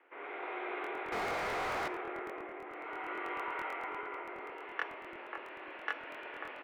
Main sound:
valve